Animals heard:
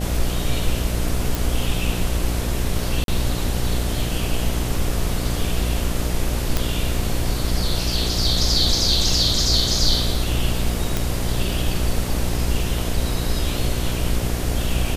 Ovenbird, Red-eyed Vireo, Winter Wren